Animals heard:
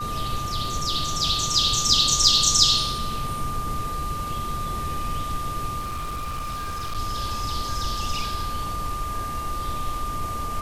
Ovenbird, Red-eyed Vireo